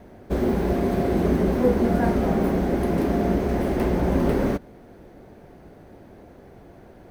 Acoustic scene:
subway